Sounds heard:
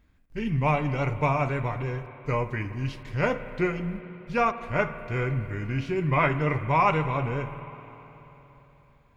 singing, human voice